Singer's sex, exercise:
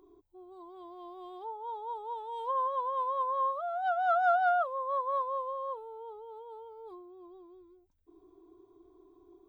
female, arpeggios